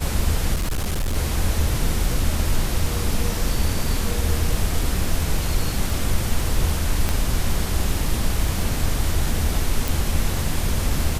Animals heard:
Black-throated Green Warbler